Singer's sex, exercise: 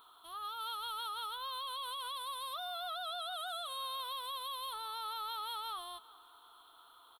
female, arpeggios